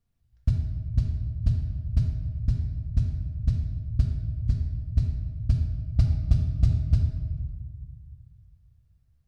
Cajon Bass Drum Percussion
Just a selfmade cajon with 16 snare strings and a bass only recording with a foot kick.
120bpm, bass, beat, cajon, drum, loop, percussion, rhythm, sample, snare